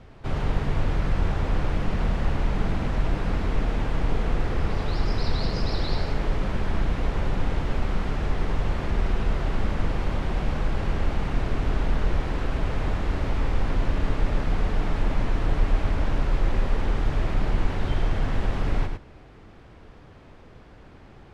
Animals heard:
Blue-headed Vireo, Common Yellowthroat